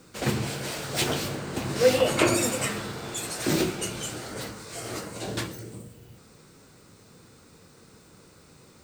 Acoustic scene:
elevator